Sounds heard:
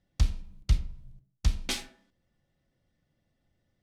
bass drum, drum, percussion, musical instrument, music